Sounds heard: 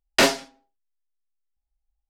snare drum, drum, percussion, musical instrument, music